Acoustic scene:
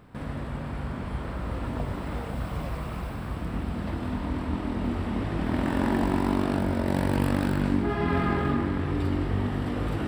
street